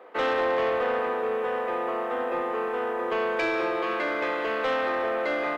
Marianna Piano Melody
Piano melody for my Grandmother.
easy, sad, slow, marianna, piano